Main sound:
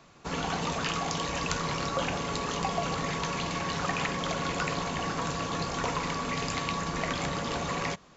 pump